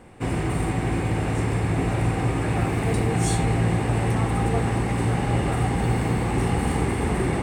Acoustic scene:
subway